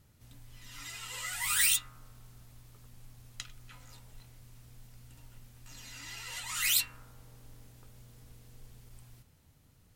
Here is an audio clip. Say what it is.
running a coin up and down on a bass guitar string at a high speed
MTC500-M002-s14, bass, guitar